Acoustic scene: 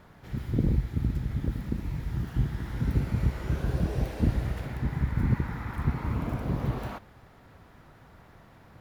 street